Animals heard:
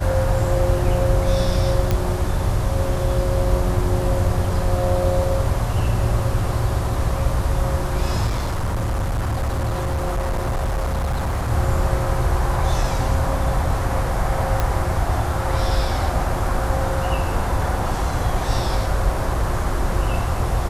Baltimore Oriole, Gray Catbird